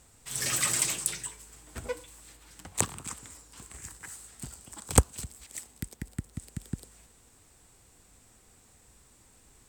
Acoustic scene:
kitchen